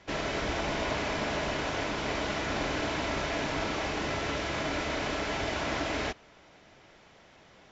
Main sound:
fan